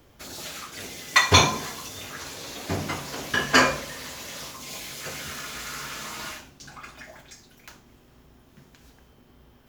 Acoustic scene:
kitchen